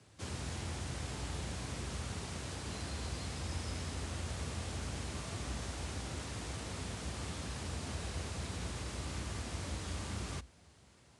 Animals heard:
Yellow-rumped Warbler